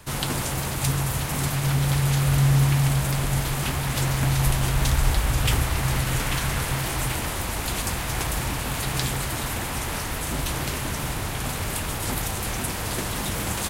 Rain Under Deck
Recorded underneath a leaky, wooden deck. Rain intensity was increasing periodically during the storm. In the background is a moderately traveled road with light night-time traffic.